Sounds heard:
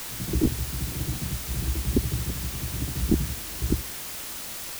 keyboard typing